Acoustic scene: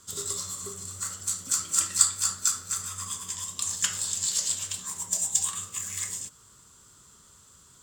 restroom